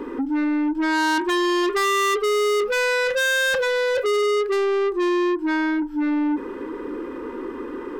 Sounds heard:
wind instrument and woodwind instrument, musical instrument, music